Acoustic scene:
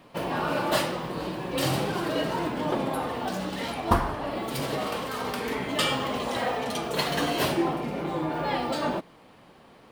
cafe